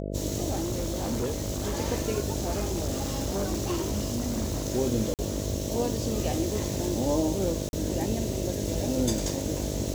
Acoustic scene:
restaurant